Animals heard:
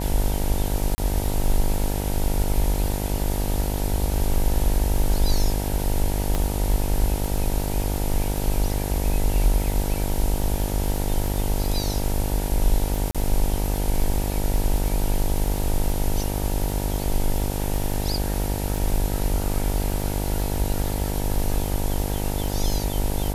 Hawaii Amakihi, House Finch, Red-billed Leiothrix